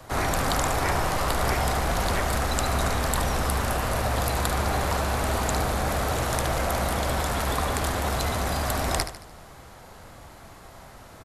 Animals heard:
Mallard